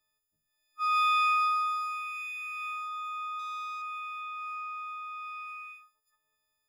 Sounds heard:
wind instrument and woodwind instrument, musical instrument, music